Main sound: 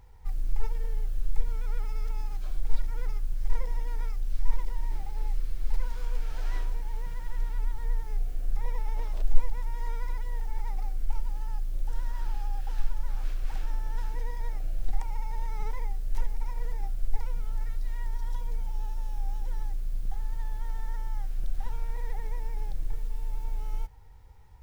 mosquito